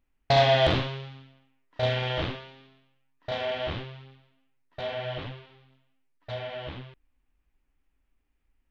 Good day. This atmosphere, texture sound make by Synth1. Hope - you enjoy/helpful